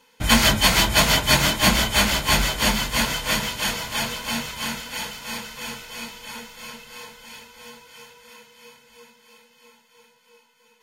Wheel/Rueda [Risers] (G4)
Es un raiser que va sumando delays y que tiene un tono caracteristico en frecuencias altas que da la sensación de provenir de una rueda como de bicicleta
Raiser that adds some delays and have a high frequency caracteristic tone wich give the impression of being a wheel